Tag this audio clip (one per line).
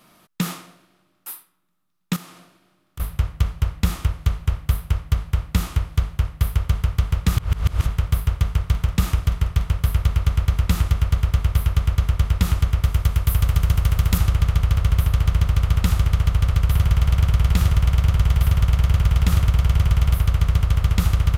drumkit-from-hell
double-bass
samples
george-kollias
drums
drum-samples
death-metal
extreme-death-metal
drum
blastbeat
intense-metal-drumming
ezdrummer